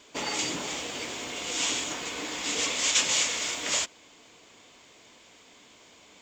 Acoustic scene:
subway